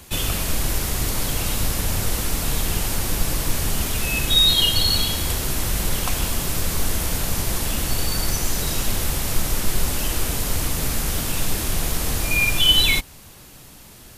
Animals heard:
Hermit Thrush